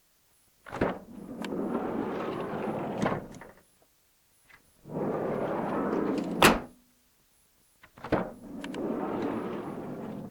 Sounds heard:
sliding door, door, domestic sounds and home sounds